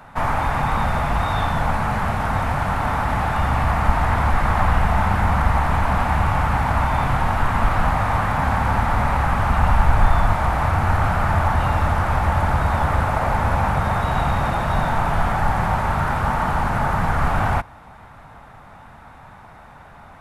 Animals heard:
Blue Jay